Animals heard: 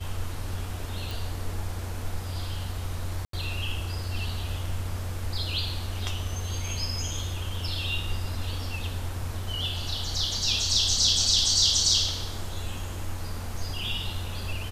Black-and-white Warbler, Black-throated Green Warbler, Eastern Wood pewee, Ovenbird, Red-eyed Vireo, Scarlet Tanager